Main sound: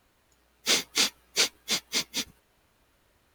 sniff